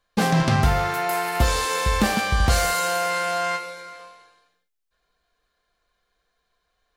Happy Jingle, that indicates, something good happens, e.g. you won something or you found a useful item.